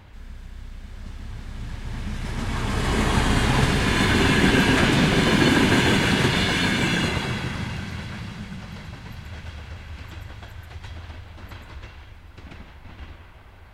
Train Passing By Medium Speed R to L Night Amb Fireworks Children
Multiple takes of a train passing by.
Field-Recording, Locomotive, Railway, Stereo, Train